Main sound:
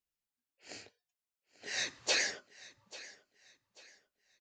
sneeze